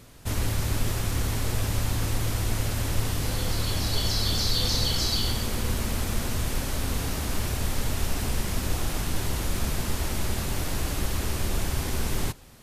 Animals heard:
Ovenbird